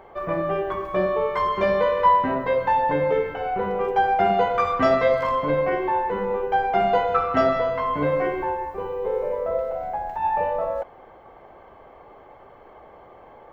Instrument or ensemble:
solo piano